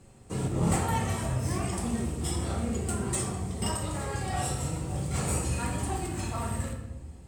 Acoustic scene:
restaurant